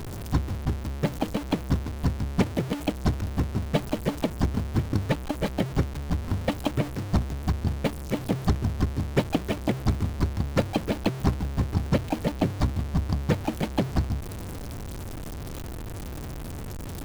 16 Bar Guitar Strum at 88bpm
(use PO-12 018)